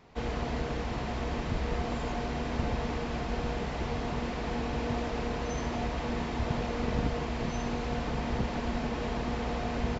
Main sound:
fan